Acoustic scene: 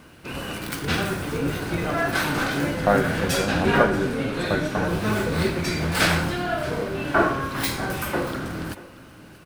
crowded indoor